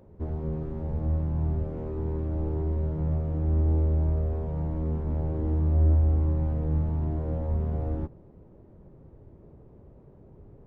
A horn sound signaling danger approaching. Gradually increasing, it's basically saying, "Oh crap, WHAT IS THAT?" Originally recorded on a Zoom H2, it's a sound of me humming. Of course it's been filtered, slightly stretched and had distortions of a high degree thrown in and filtered more to achieve the horn sound. Enjoy!